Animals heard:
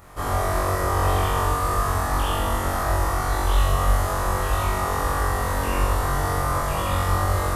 Red-eyed Vireo